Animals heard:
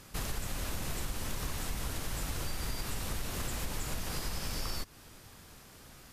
Black-throated Green Warbler